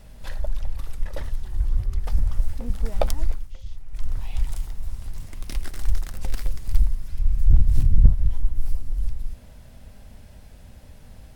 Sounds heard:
wind